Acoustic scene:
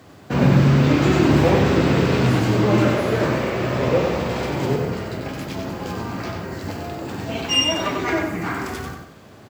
crowded indoor